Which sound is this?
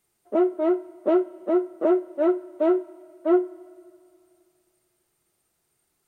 Different examples of a samba batucada instrument, making typical sqeaking sounds. Marantz PMD 671, OKM binaural or Vivanco EM35.
rhythm, groove, brazil, drum, pattern, percussion, samba